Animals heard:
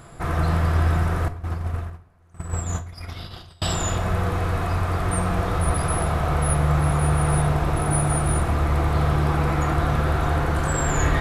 Red-winged Blackbird, Tufted Titmouse